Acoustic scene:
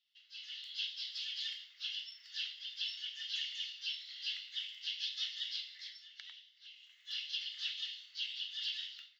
park